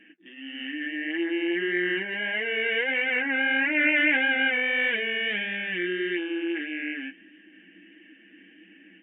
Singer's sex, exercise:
male, scales